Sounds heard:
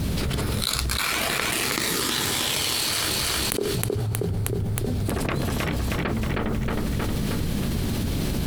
tearing